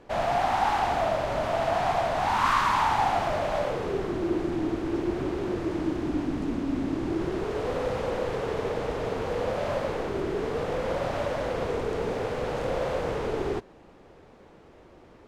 CP Whipping Wind Storm Heavy02
This is a synthetic simulataion of a heavy windstorm. Some high gusts, some low.
storm, weather